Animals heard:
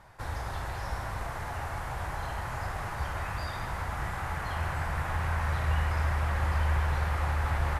Gray Catbird